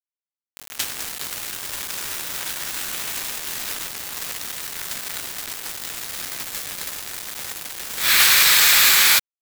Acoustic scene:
restroom